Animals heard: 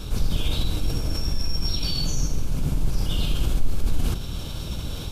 Black-throated Green Warbler, Eastern Wood pewee, Red-eyed Vireo